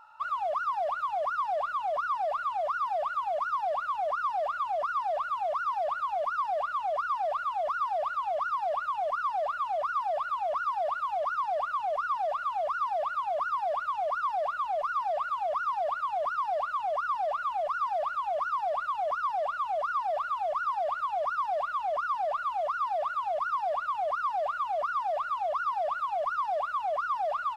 A looping siren sound for any use.
loop, sfx, siren